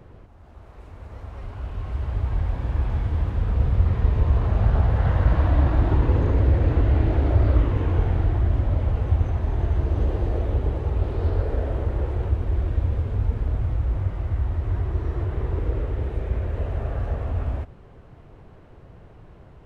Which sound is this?
Takeoff 1 (Distant)
A commercial jet plane taking off (all of these takeoffs were recorded at a distance, so they sound far away. I was at the landing end of the runway).
Aircraft, LAX, Distant, Jet, Flight, Plane, Exterior, Takeoff